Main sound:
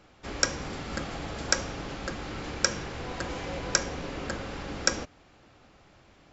valve